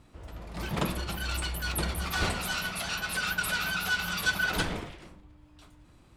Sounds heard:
vehicle